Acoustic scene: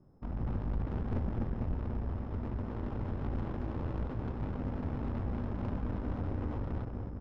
street